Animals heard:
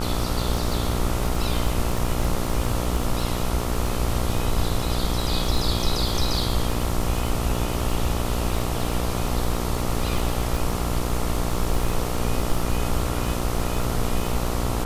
Ovenbird, Red-breasted Nuthatch, Yellow-bellied Sapsucker